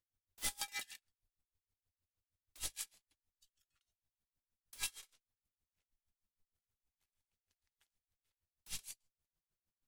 breaking glass (multi)
Recorded with H4 in garage. Plate glass broken with hammer
break, crash, glass